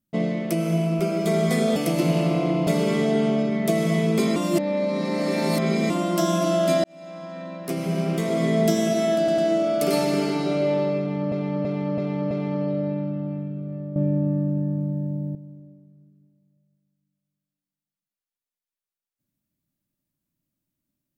tale of bouzouki
A short acoustic romantic melody suitable as a soundtrack or as a musical introduction.
acoustic, bouzouki, chill, classic, cozy, guitar, kind, melody, memory, old, relax, relaxing, rhytmic, romantic, soundtrack, story, string, strings, tale, vintage